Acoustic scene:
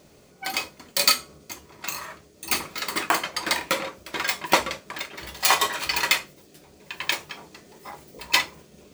kitchen